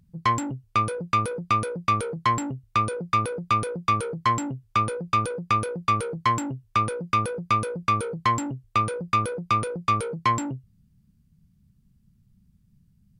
Some recordings using my modular synth (with Mungo W0 in the core)
Analog, Modular, Mungo, Synth, W0